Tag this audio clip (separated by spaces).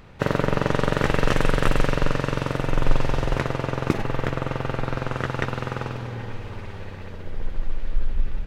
old engine leaving car motorcycle